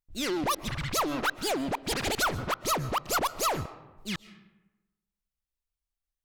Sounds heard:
scratching (performance technique), musical instrument, music